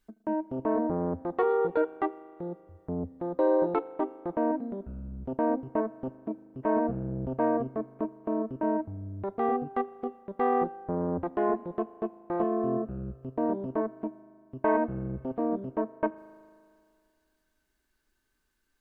Song1 RHODES Do 4:4 120bpms
120, Chord, Do, HearHear, Rhodes, beat, blues, bpm, loop, rythm